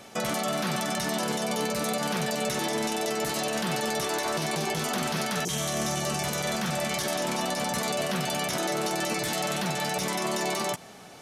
Loop- Ethereal 2
A loop created from one of my constructs (jcg) using Buzz software.
from the same piece as Ethereal_1 but with percussion.
fairy, fantasy, magic, sparkle